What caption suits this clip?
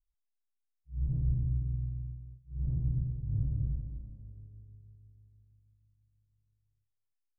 A short orchestral sound repeated 3 times - deep with a strong bass. Part of my Atmospheres and Soundscapes pack which consists of sounds, often cinematic in feel, designed for use in music projects or as backgrounds intros and soundscapes for film and games.
ambience, atmosphere, backround, bass, cinematic, dark, music, orchestra, processed, strings